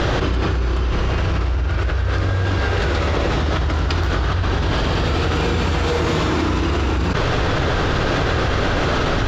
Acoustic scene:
street